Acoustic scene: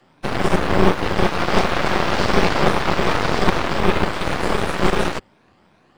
residential area